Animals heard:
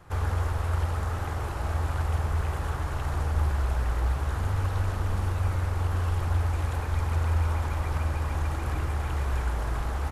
Northern Cardinal